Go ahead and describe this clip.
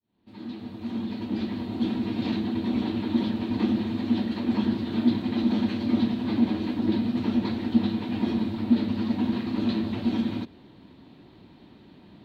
Laundromat Ambience
laundromat-ambience, ambience, OWI, room-with-machines